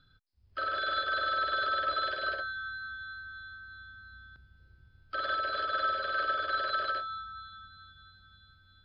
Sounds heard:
telephone, alarm